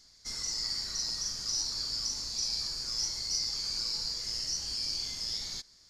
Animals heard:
Black-faced Antthrush, Dusky-throated Antshrike, Gray Antbird, Hauxwell's Thrush, Long-winged Antwren, Thrush-like Wren